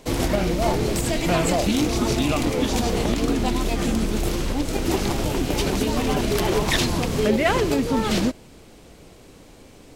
A walk-through on the weekly market of Piégut-Pluviers (F) on Wednesdag 16 May 2012. People talking in French, Dutch, Engliush.